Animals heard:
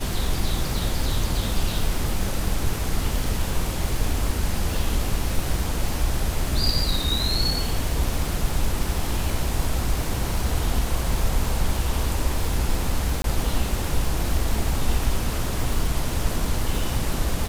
Eastern Wood pewee, Ovenbird